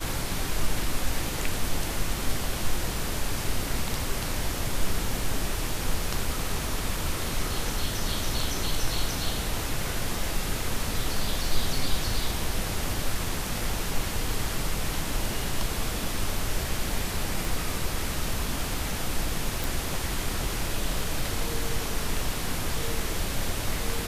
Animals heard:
Ovenbird